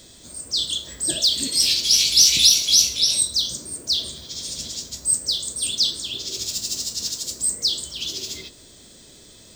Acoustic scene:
park